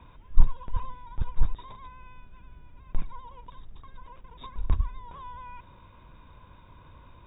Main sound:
mosquito